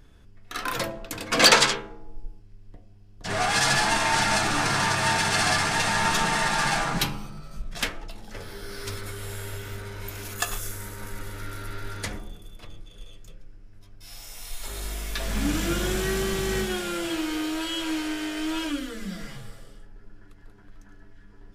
Coffee Vending Machine
bar, cafe, coffee-machine, espresso, machine